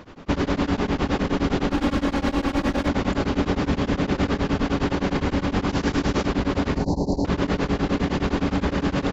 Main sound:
pump